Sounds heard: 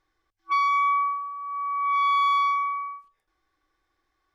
wind instrument and woodwind instrument, musical instrument, music